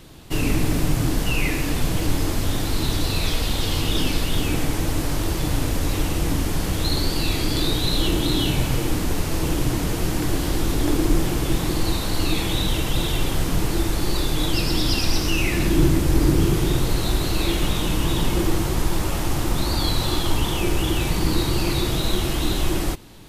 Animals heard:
Black-throated Blue Warbler, Eastern Wood pewee, Ovenbird, Veery